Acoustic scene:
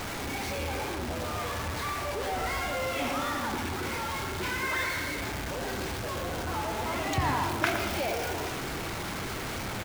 park